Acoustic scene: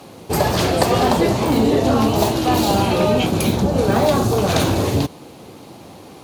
crowded indoor